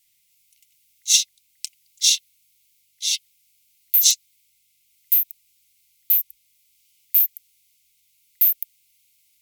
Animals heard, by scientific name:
Isophya rhodopensis